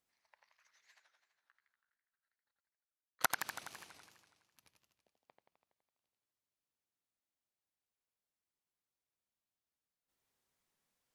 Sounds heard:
fire